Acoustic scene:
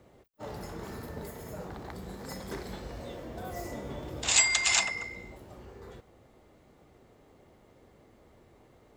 cafe